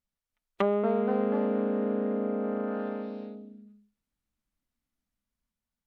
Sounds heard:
wind instrument and woodwind instrument, musical instrument, music